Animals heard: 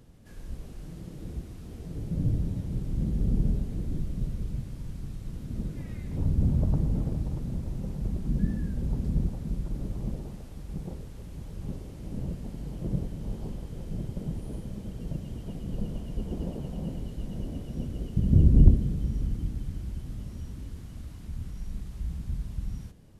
Long-tailed Manakin